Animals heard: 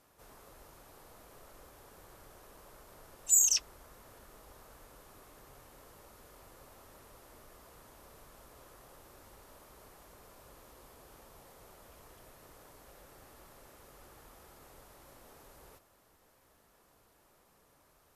American Robin